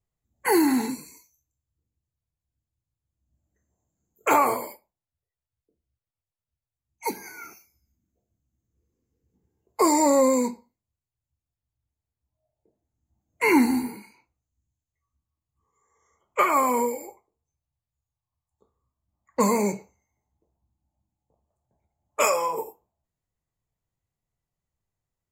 Man dies diffrent sound.